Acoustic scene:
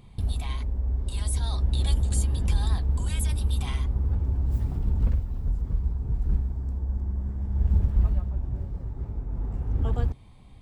car